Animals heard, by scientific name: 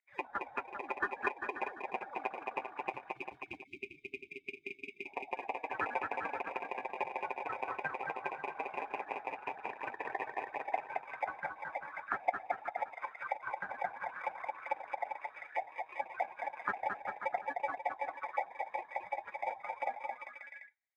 Boana bischoffi, Leptodactylus latrans, Physalaemus cuvieri, Sphaenorhynchus surdus